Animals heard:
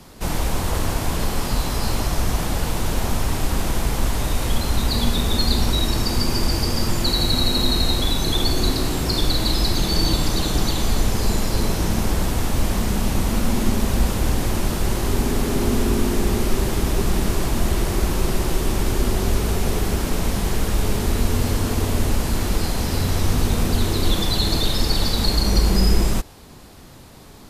Black-throated Blue Warbler, Brown Creeper, Ovenbird, Winter Wren